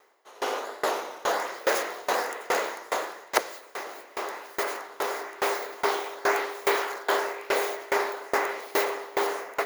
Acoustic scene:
street